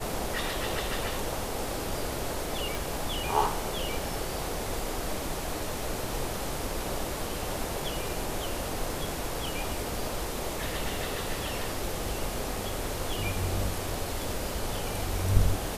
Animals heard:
American Robin, Common Raven, Pacific-slope Flycatcher, Steller's Jay